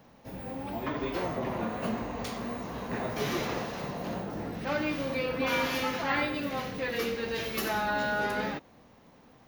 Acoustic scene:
cafe